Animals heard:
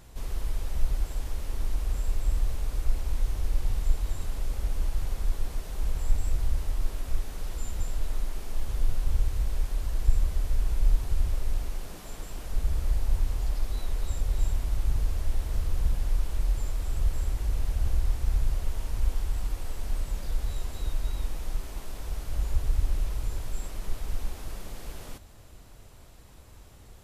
Golden-crowned Kinglet, Mountain Chickadee